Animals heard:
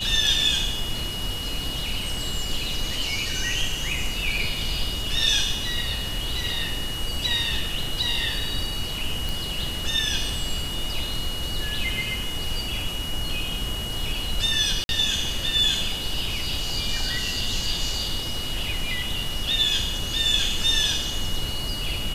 Black-and-white Warbler, Black-throated Blue Warbler, Blue Jay, Eastern Wood pewee, Ovenbird, Red-eyed Vireo, Rose-breasted Grosbeak, Wood Thrush